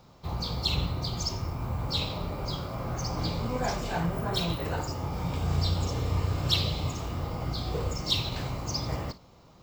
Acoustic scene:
residential area